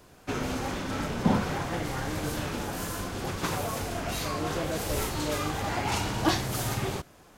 Thailand Bangkok side street market morning activity and motorcycles6
Thailand Bangkok side street market morning activity and motorcycles